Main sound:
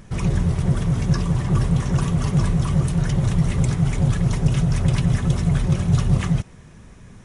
washing machine